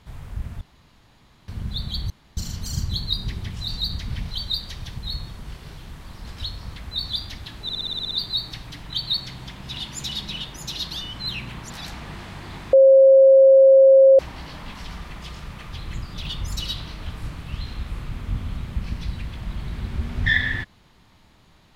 Juri nie oszczędza gardła w niedzielne popołudnie
This is my favourite bird - hippolais icterina which is singing near my house. It was recorded in Kielce, in Poland with Zoom H2N (XY).
nature, birdsong, relaxing, ambient, singing, pajaro, spring, screaming, Hippolais-icterina, animal, birds, field-recording, bird, naturaleza, squeaking